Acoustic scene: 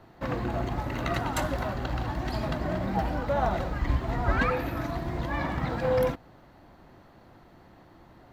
park